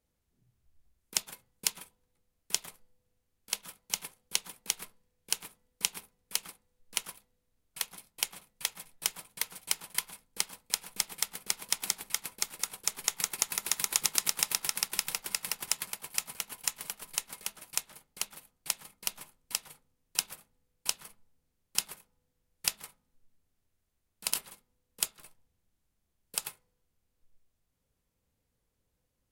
A old typewriter with all sounds you need
typewriter, old, machine